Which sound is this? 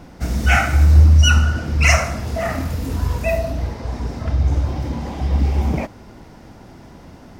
VIIIagosto/h24 fermata bus - by Jiang Guoyin, Chen Limu
Progetto di rivisitazione di Piazza VIII Agosto a Bologna realizzata dal gruppo di studio dell'Accademia delle Belle Arti corso "progetto di interventi urbani e territoriali" del prof. Gino Gianuizzi con la collaborazione di Ilaria Mancino per l'analisi e elaborazione del paesaggio sonoro.
Questa registrazione è stata fatta venerdì di Maggio alla fermata dei bus da Jiang Guoyin e Chen Limu
ambience, Bologna, field-recording, h24, outdoor, people, soundscape, VIIIagosto